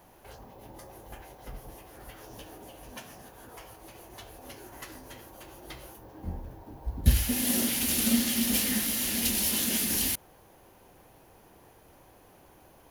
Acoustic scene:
kitchen